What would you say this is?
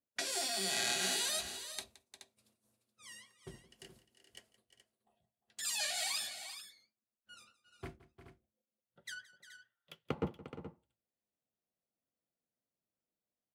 Cottage Wooden Doors - Assorted Squeaks and Creaks
Recorded in a vacation cottage with a Zoom h4 in Okanagan, BC, Canada.
cabin, closing, clunk, creak, door, rattle, squeak, squeaky, squeek, wooden